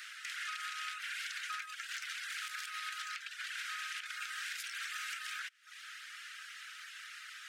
BULLDOZER EXCAVATOR Working
BULLDOZER EXCAVATOR BULL DOZER BACKHOE CONSTRUCTION debris removal BACKUP BEEP, good stereo recording of debris being removed.
EXCAVATOR, workers, debris, BEEP, BACKHOE